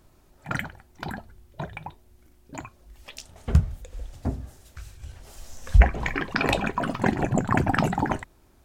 Gurgling Sound - Long,Wet,Gross
The hose on the back of my house makes a nasty gurgling sound when you turn off the water and drain the hose, so I recorded it for a game project. Kam i2 into a Zoom H4N.
gross, gurgle, gurgling, hose, liquid, nasty, trickle, water